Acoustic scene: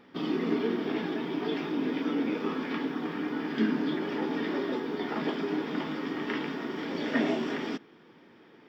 park